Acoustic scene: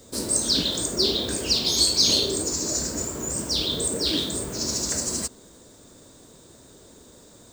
park